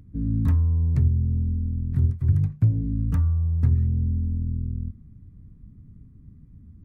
Jazz Bass A 6
jazz, music, jazzy
jazz, jazzy, music